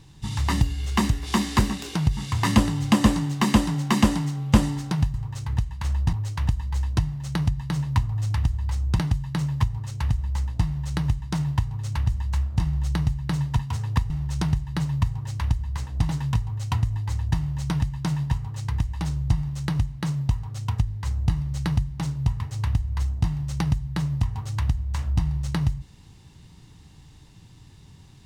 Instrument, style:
drum kit, latin